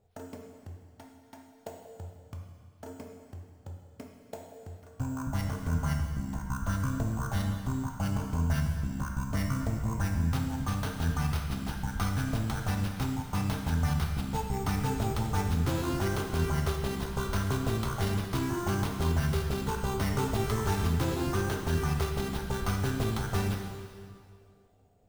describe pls
reggae sample
reggae sound made whit magix music maker
reggae, magix, maker